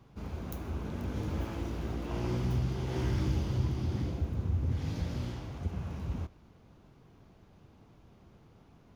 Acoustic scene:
residential area